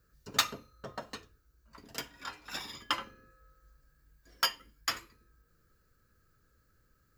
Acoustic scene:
kitchen